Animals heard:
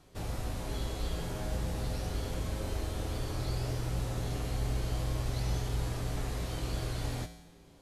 American Goldfinch